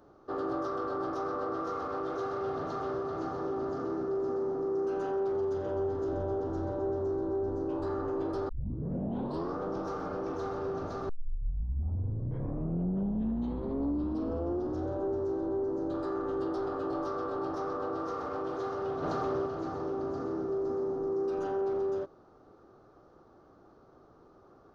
Tokyo - Drum Loop 1
Made from recordings from a drum museum in Tokyo. It's a one bar loop with effects thrown at it. Done in 2009 so I've idea what I did but has resonators, delays, distortion etc and lots of compression. Starts off relatively straight forward, gets dubby then ends up a drone. Recorded on a Zoom H4, mixed in Ableton Live. 117bpm
asian, delay, drum, dub, effect, japan, loop, percussion, sample, tokyo